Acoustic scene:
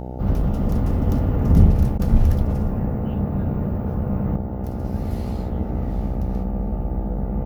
bus